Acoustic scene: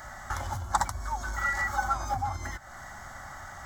car